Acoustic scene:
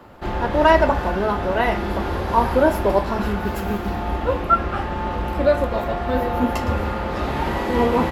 restaurant